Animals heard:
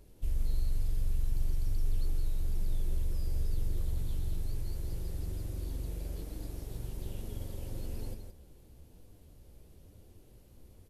Eurasian Skylark